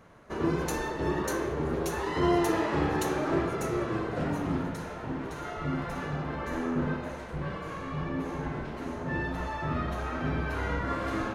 parada nowoorleńska 14.09.2018
14.09.2018: Wrocławska street in the center of Poznan (Poland). So called Neworlean Parade organised on occasion of Ponan Old Jazz Festival.